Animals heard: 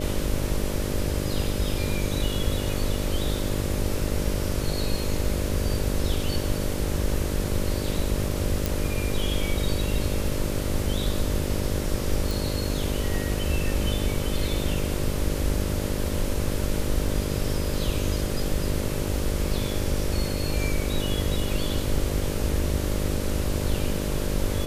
Black-throated Green Warbler, Blue-headed Vireo, Hermit Thrush